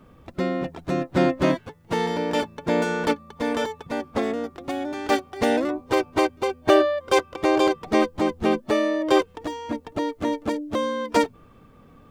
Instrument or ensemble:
acoustic guitar